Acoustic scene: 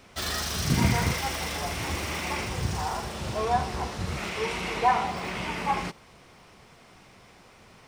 residential area